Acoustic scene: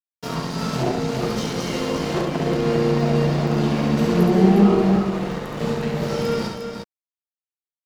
cafe